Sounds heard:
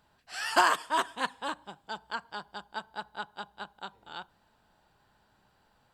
laughter, human voice